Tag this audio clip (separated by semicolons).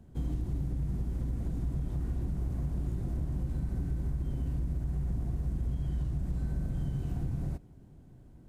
digital; electet; field-recording; microphone; tadpoles; test